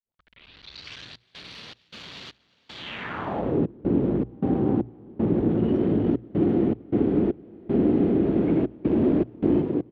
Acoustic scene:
subway